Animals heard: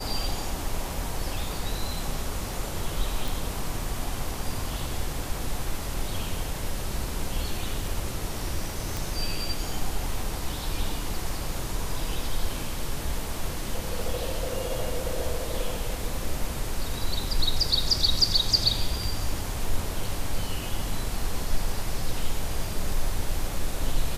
Black-throated Green Warbler, Eastern Wood pewee, Ovenbird, Red-eyed Vireo